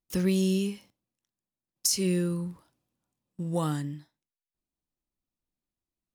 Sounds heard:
female speech and woman speaking, speech, human voice